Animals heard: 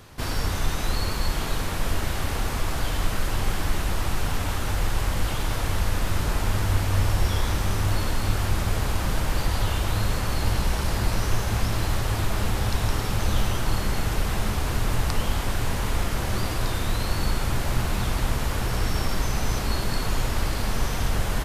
Black-throated Blue Warbler, Black-throated Green Warbler, Eastern Wood pewee